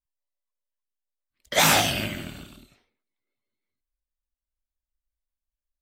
Me growling angrily into my mic to immitate a monster.